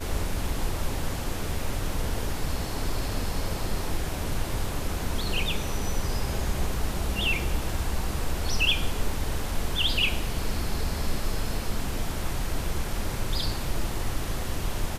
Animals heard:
Black-throated Green Warbler, Pine Warbler, Red-eyed Vireo